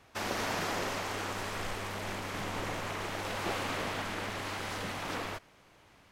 field recording during a walk at the beach on the island of langeoog, north sea / lower saxony. recorded with zoom h2.